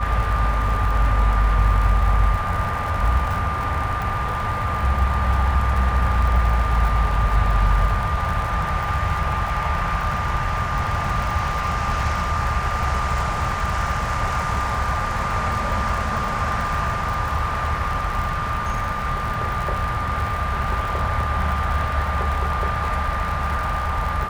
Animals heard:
Downy Woodpecker